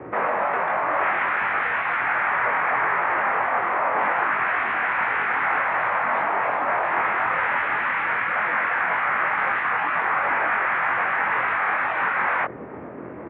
Ionion- Sea sounds
Seasound recording near the shores of Northwestern Greece.
by, Greece, Northwestern, people, sea, seawaves, shore, sounds, water